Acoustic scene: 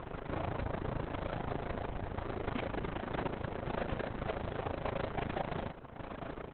subway